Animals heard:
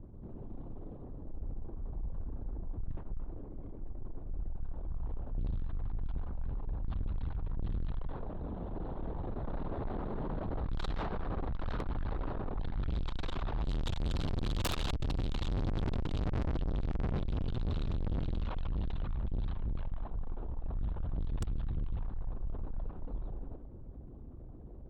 Eurasian Skylark